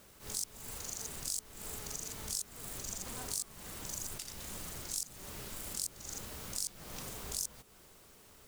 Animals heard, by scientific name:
Euchorthippus elegantulus